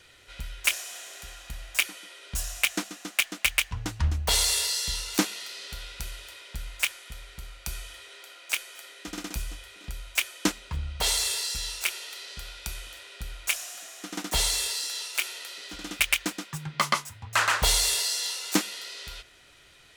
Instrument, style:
drum kit, blues